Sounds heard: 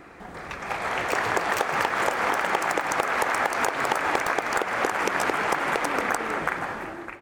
applause, human group actions